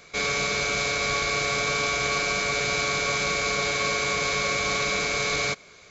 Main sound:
pump